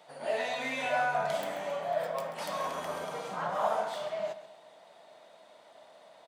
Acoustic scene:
cafe